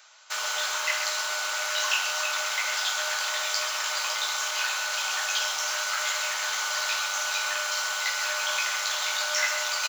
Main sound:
pump